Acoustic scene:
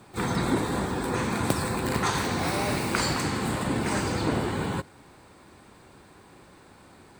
park